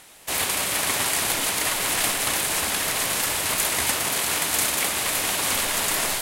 hail in turin
Hail from my balcony in Turin (Italy)
hailstorm, torino, hail